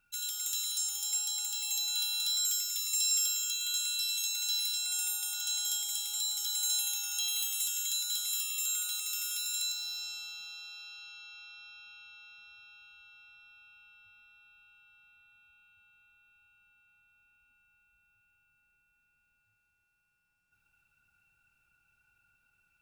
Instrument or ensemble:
triangles